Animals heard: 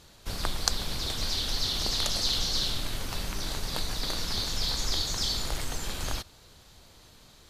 Blackburnian Warbler, Ovenbird, Red-eyed Vireo